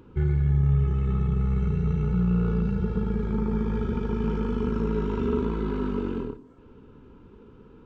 The adult phase of a growing (now grown) monster
Recorded using NGT-2 directly by laptop microphone in. Pitch shifted using Audacity.
fx, monster, voice